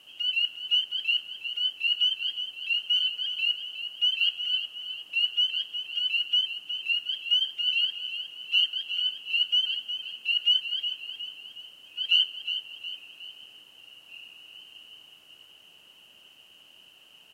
Spring peepers, medium close perspective, good stereo effect. A distant fog horn is barely audible. Recorded in northern Michigan, U.S.
field-recording, frogs, nature, spring-peepers